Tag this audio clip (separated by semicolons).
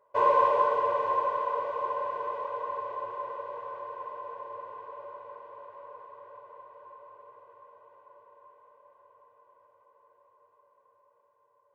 110; acid; blip; bounce; bpm; club; dance; dark; effect; electro; electronic; glitch; glitch-hop; hardcore; house; lead; noise; porn-core; processed; random; rave; resonance; sci-fi; sound; synth; synthesizer; techno; trance